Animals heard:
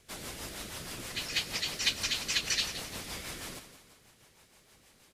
Brown Babbler